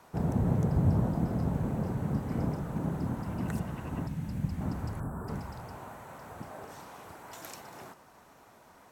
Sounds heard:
thunder, thunderstorm